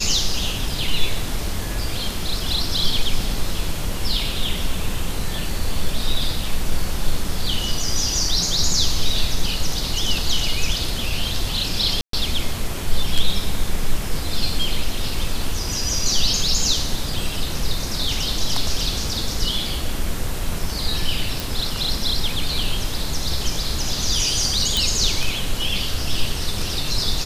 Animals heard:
Chestnut-sided Warbler, Mourning Warbler, Ovenbird, Red-eyed Vireo, Scarlet Tanager